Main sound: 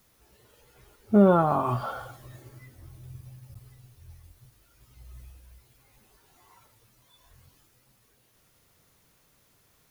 sigh